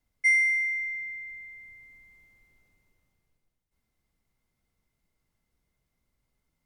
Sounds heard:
marimba and xylophone, mallet percussion, percussion, musical instrument, music